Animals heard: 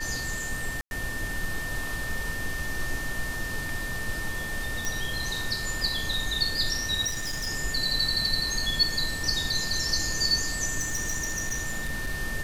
Blackburnian Warbler, Golden-crowned Kinglet, Winter Wren